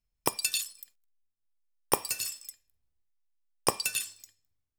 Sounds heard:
shatter, glass